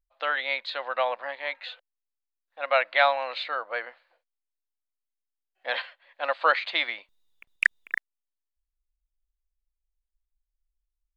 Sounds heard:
telephone, alarm